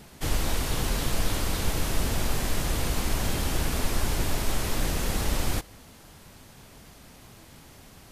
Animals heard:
Ovenbird